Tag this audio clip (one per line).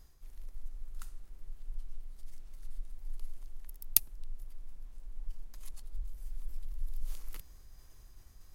ambience
branch
crack
crackle
crunch
field-recording
Nature
snap
snapping
tree
trees
twig
twigs